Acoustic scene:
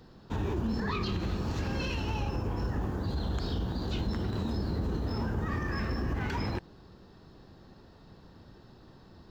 residential area